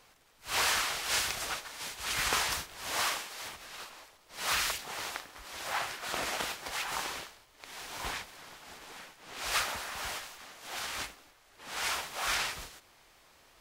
fabric movement suit
fabric/clothes movement (Foley)- suit jacket.
MKH60-> ULN-2.
clothes, fabric, Foley, jacket, movement, suit